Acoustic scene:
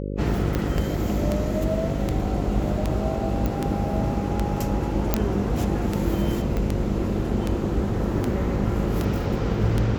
subway